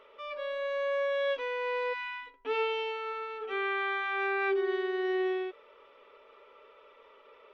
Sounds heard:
bowed string instrument, musical instrument, music